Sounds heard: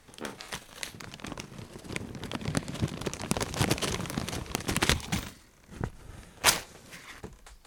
crumpling and crinkling